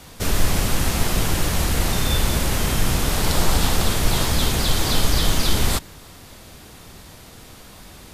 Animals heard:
Black-capped Chickadee, Ovenbird